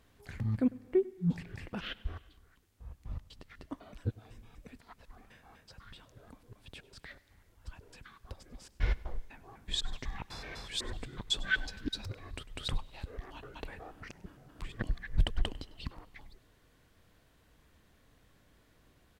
A granular treatment of female voices. The grain length is very long.